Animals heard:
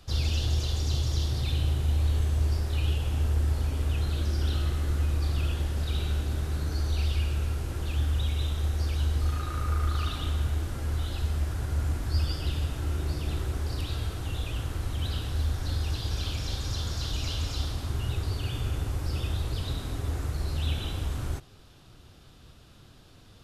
Ovenbird, Red-eyed Vireo, unidentified bird